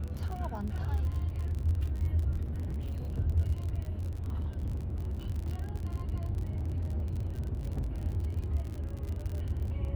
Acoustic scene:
car